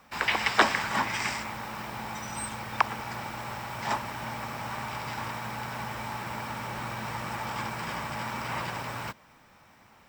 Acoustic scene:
elevator